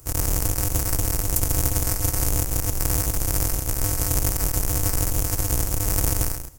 This kind of generates random values at a certain frequency. In this example, the frequency is 200Hz.The algorithm for this noise was created two years ago by myself in C++, as an imitation of noise generators in SuperCollider 2.